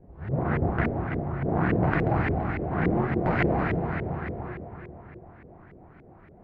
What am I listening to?
S63 AMG V8 Engine Revs
A Mercedes-Benz S63 AMG Coupe revving its V8 BiTurbo engine while standing in a car park.